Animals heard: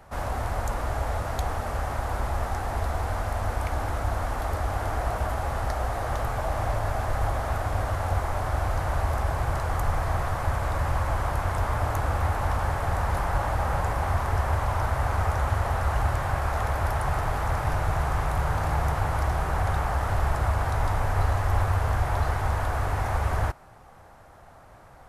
Red-winged Blackbird